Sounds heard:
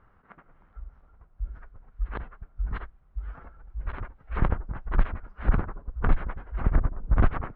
footsteps